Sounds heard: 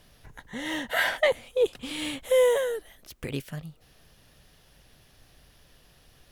laughter, human voice